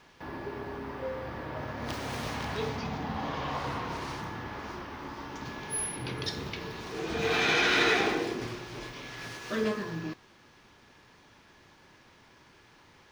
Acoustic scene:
elevator